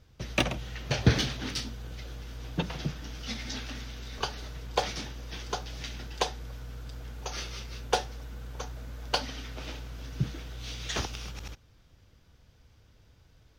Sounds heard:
footsteps, keyboard typing, light switch